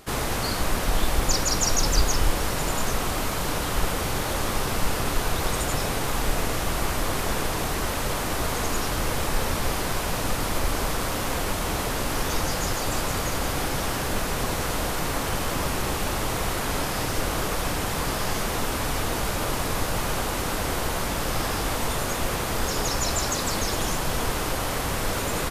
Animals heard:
Mountain Chickadee, Wilson's Warbler